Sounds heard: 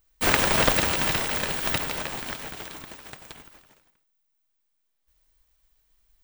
bird, wild animals, animal